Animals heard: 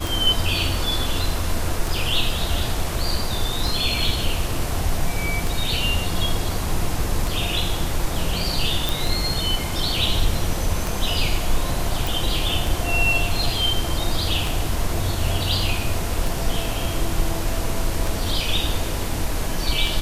Black-throated Green Warbler, Eastern Wood pewee, Hermit Thrush, Red-eyed Vireo